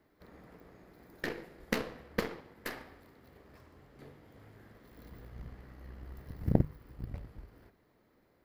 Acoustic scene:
residential area